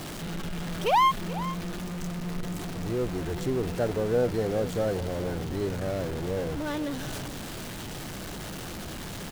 Karting.CCaroya.Mayo2010.MMM.057.WormingUp
Ohhhh Fanny, so you want to race!! Well, 105kph/65MPH, 8.000rpm at main straight
engine, karting